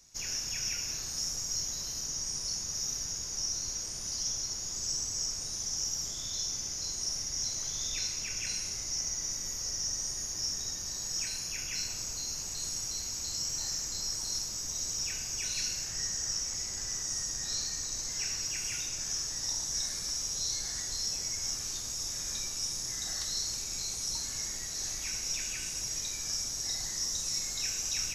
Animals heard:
Black-faced Antthrush, Buff-breasted Wren, Hauxwell's Thrush, Rufous-fronted Antthrush